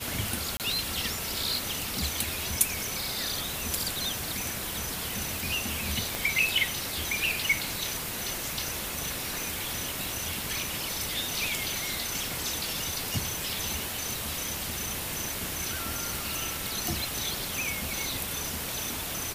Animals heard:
Common Bulbul